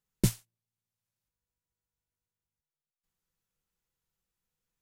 various hits 1 120
Snares from a Jomox Xbase09 recorded with a Millenia STT1
909, drum, jomox, snare, xbase09